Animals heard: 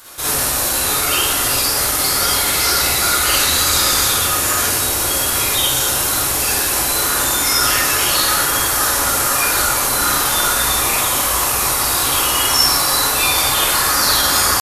American Crow, Common Yellowthroat, Gray Catbird, Ovenbird